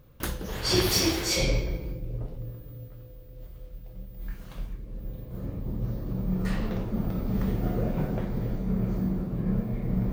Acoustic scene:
elevator